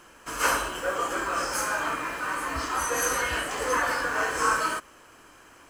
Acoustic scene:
cafe